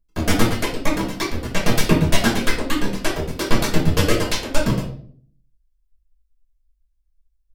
Arpio5 Synth Arpeggiator